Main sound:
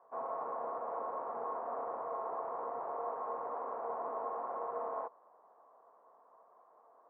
fan